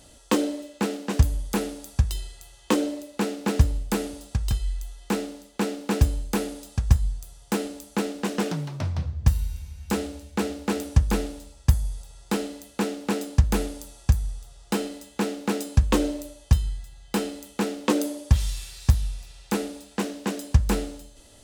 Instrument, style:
drum kit, rock